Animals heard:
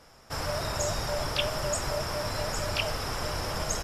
Yellow Bishop